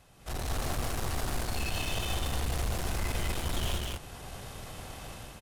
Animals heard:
Scarlet Tanager, Wood Thrush